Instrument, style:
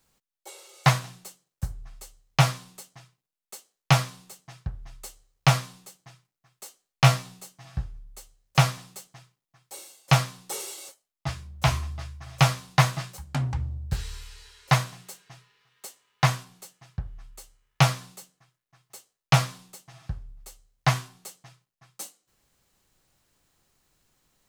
drum kit, country